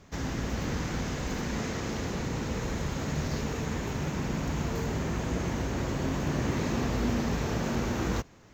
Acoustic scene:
street